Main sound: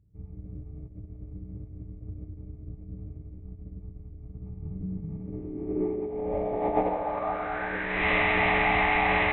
pump